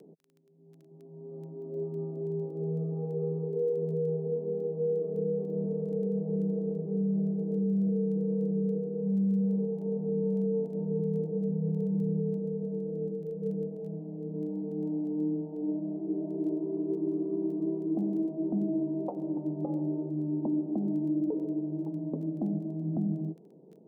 Could be a calm scene before an ambush, before a big revolt, or a stealth level of a game.
Heavily processed and slowed down flute from JamieWilson1112, at various pitch to multiply the layers:
And processed bongo samples from the pack of KJose: